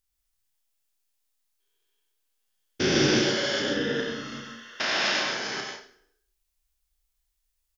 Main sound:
cough